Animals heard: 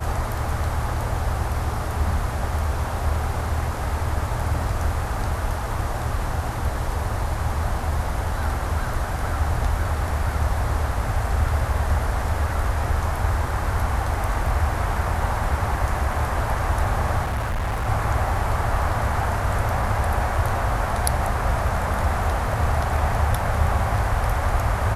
American Crow